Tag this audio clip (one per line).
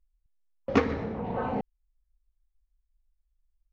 beverage
can
drink
soda
tin-can
trash